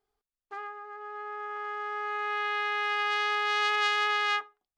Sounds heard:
trumpet, brass instrument, musical instrument, music